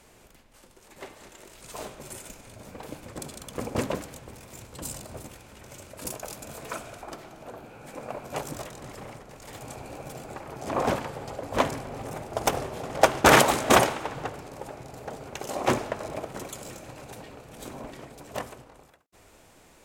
trolley beeing pushed and shoved at different speeds to get some more different sounds to be used for storms or torn down areas.
loose-parts, OWI, shaking-skrews, trolley